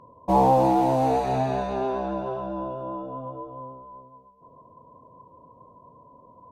Volca FM Sound2
Korg Volca FM
FM, sound, synthesizer